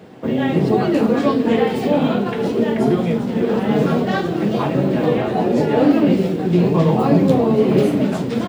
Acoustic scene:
crowded indoor